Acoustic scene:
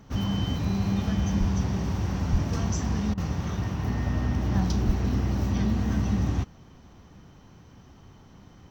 bus